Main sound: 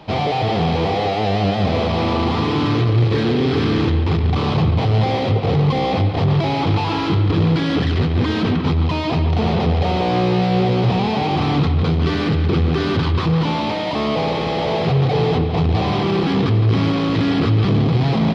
guitar